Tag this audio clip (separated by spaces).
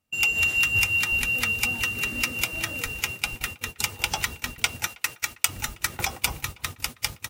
carriage chimes clock